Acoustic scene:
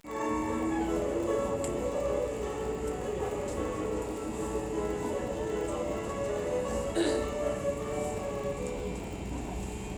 subway